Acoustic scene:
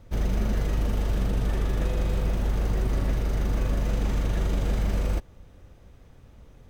bus